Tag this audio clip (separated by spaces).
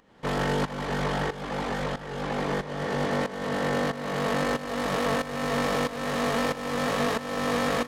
White-Noise Noise alien-sound-effects Future fx Futuristic Guitar-Pedals Sound-Effects Alien effects